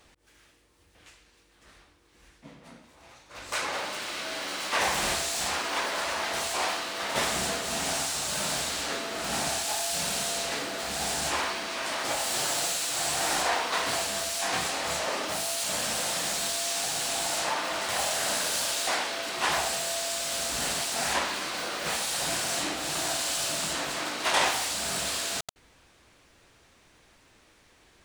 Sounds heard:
footsteps, vacuum cleaner